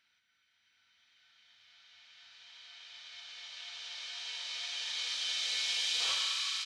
Rev Cymb 7 reverb
Reverse Cymbal
Digital Zero
metal, fx, cymbal, reverse